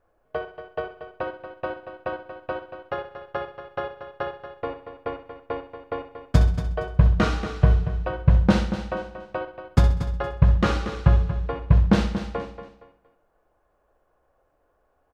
Vitage Pop Beat
Vintage Pop beat take a ride back to where The Beach Boy were with a little taste of the pop modern.
*** ONLY USE THIS SOUND IF YOU TAG ME IN AS A CREDIT IN ONE OF THESE SOCIAL MEDIA :
(or simply write credit : KilUWhy , but if you can please tag me in because i need more people to know about me tho)
_Unfortunately my money didn't grow on tree so here's way you can help me :
THANK YOU VERY MUCH <3
Bass
90s, band, Beat, drums, Free, Freebeat, jazz, loop, music, old, Pop, sax, saxophone, Vintage